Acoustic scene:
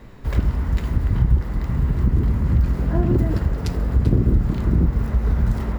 residential area